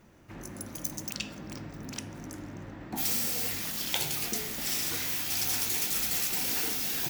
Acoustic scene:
restroom